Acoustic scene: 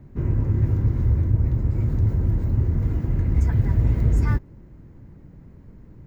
car